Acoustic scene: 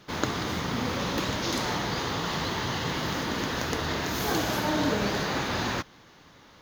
residential area